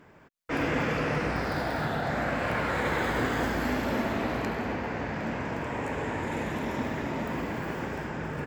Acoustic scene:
street